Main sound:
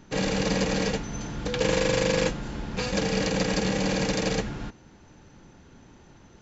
slide rail